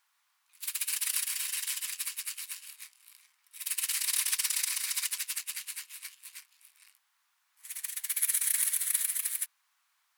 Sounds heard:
rattle (instrument), percussion, musical instrument, music